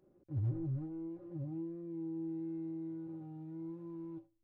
Cardboard tube from Christmas wrapping paper recorded with Behringer B1 through UB802 to Reaper and edited in Wavosaur. Edit in your own loop points if you dare. This was supposed to be named "conchshell" like the giant sea snail. Grammatical and audioacoustic FAIL.
brass, multisample, trumpet